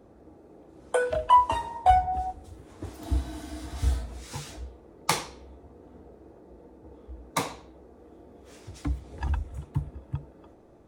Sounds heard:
light switch, phone ringing